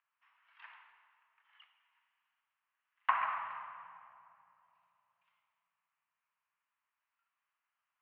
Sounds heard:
slam, door, domestic sounds and home sounds